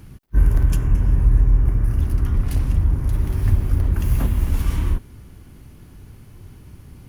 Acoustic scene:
car